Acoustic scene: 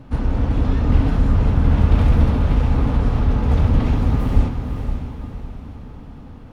bus